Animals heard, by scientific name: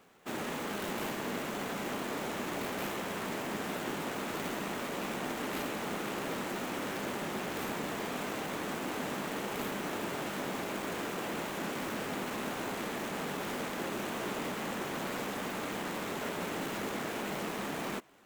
Isophya clara